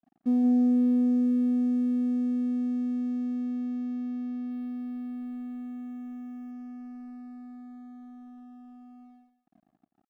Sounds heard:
bass guitar, guitar, plucked string instrument, musical instrument, music